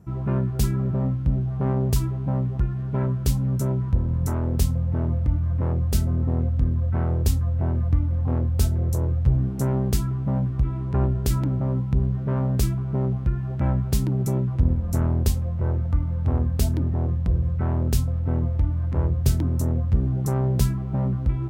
calm-exit-90bpm
Moderate tempo (90 bpm) techno-synth melody in the key of C. Good for an outro.
bio, biology, C, calm, digital, key, moderate, science, scientific, simple, synth, techno